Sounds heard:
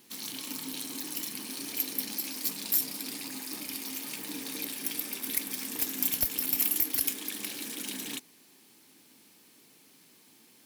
keychain, running water